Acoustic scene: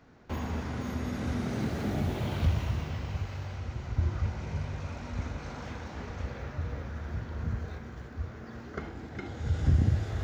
residential area